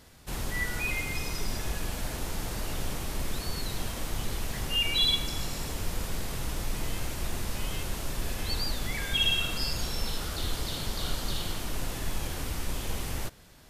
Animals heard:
Blue Jay, Eastern Wood pewee, Ovenbird, Red-breasted Nuthatch, Wood Thrush